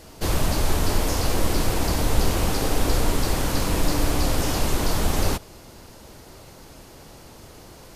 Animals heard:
Eastern Chipmunk